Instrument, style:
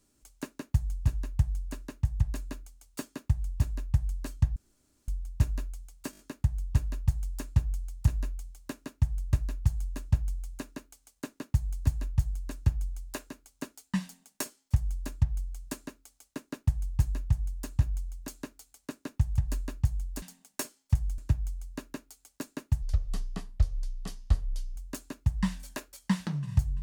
drum kit, afrobeat